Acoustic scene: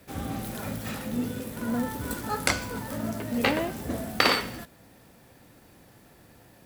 restaurant